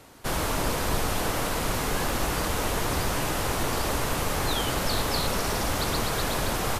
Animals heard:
Fox Sparrow, Mountain Quail